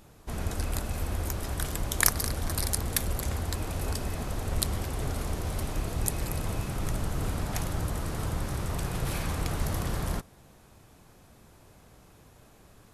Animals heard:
Tufted Titmouse